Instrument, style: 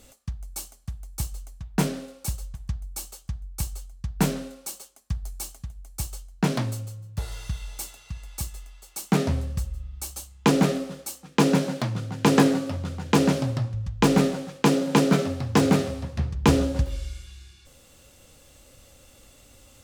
drum kit, hiphop